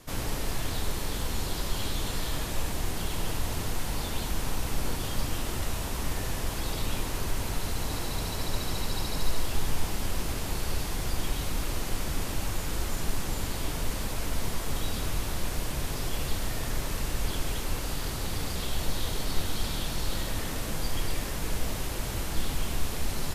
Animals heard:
Blackburnian Warbler, Ovenbird, Pine Warbler, Red-eyed Vireo